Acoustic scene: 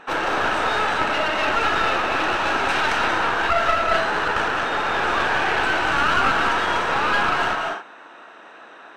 subway station